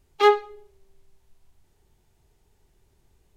violin spiccato G#3
spiccato, violin